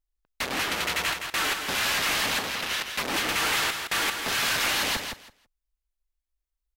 A few sample cuts from my song The Man (totally processed)